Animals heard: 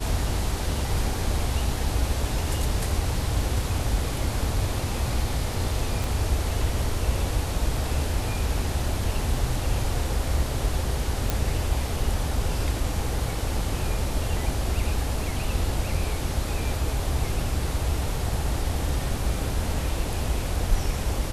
unidentified bird